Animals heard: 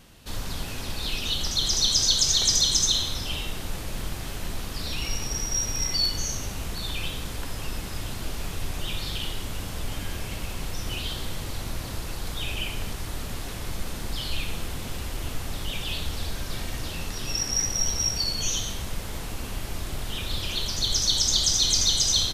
Black-throated Green Warbler, Ovenbird, Red-eyed Vireo, Wood Thrush